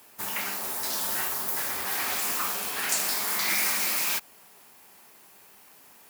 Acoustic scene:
restroom